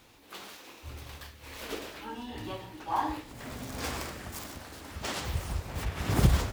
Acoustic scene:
elevator